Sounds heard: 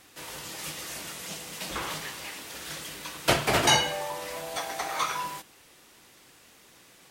cutlery dishes, phone ringing, running water, vacuum cleaner